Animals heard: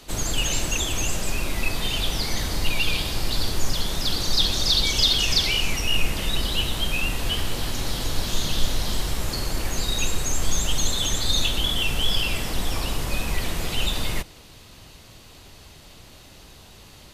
Black-and-white Warbler, Ovenbird, Red-eyed Vireo, Rose-breasted Grosbeak, Veery